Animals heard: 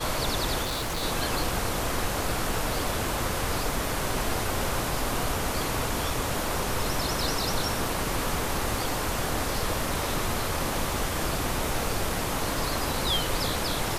Dusky Flycatcher, Fox Sparrow, Green-tailed Towhee, MacGillivray's Warbler, Mountain Quail